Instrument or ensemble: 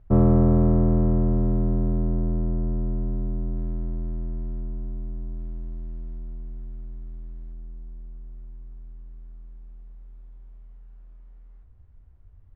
fm piano